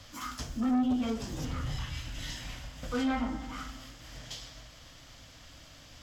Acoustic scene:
elevator